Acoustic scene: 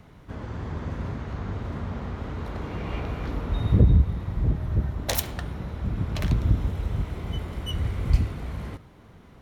residential area